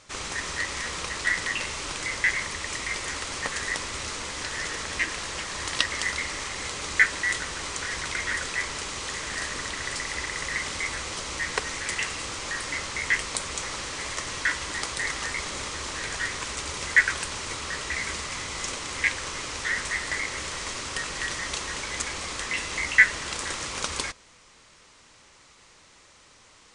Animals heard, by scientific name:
Boana bischoffi